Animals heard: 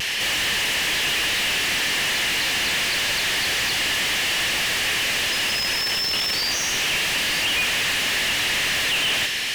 Black-throated Green Warbler, Ovenbird, Red-eyed Vireo